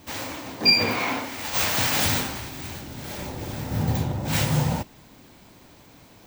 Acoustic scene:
elevator